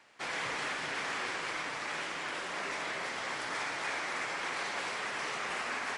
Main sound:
clapping